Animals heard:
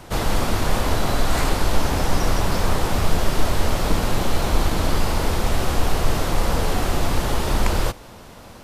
Black-throated Blue Warbler, Chestnut-sided Warbler